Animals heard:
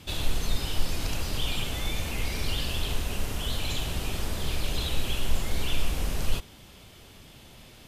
Blue-headed Vireo, Red-eyed Vireo, Tufted Titmouse